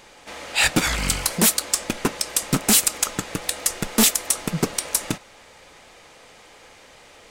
generic beatbox 3
3, beatbox, dare-19, generic